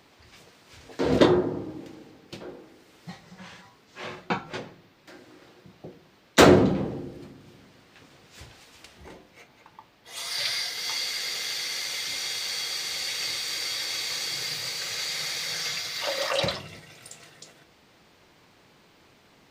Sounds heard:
footsteps, running water, wardrobe drawer open close